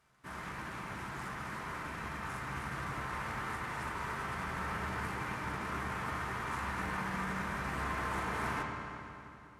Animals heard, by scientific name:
Chorthippus brunneus